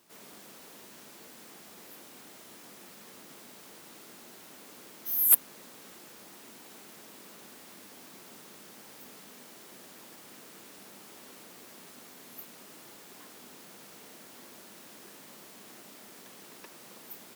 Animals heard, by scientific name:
Poecilimon pseudornatus